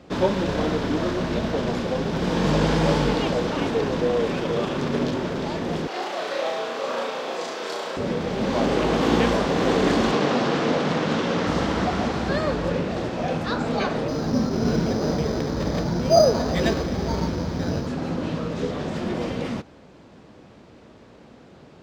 Weimar Theaterplatz
ambience, city, field-recording, people, public-place, skateboards